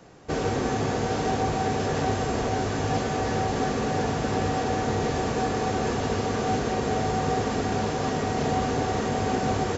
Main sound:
fan